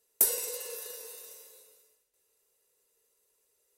Rick DRUM CO
acoustic, drum, rick, stereo